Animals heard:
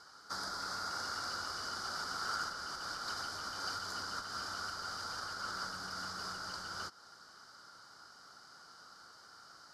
Northern Flicker